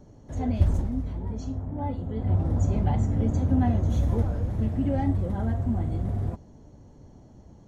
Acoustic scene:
bus